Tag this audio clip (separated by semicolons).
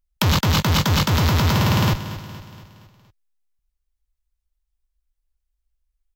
e; fuzzy; deathcore; processed; l; t; glitchbreak; pink; k; o; y; love; h